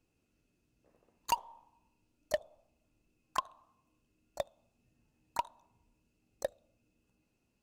Me making a tick tock noise with my tongue.